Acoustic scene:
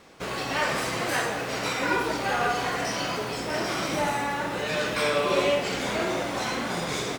restaurant